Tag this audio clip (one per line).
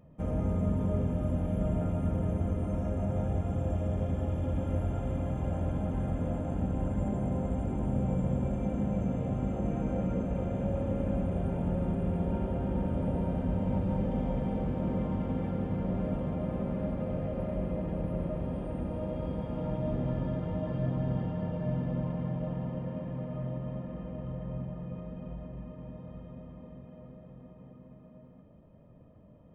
divine
smooth
dreamy
evolving
pad
artificial
soundscape
ambient
drone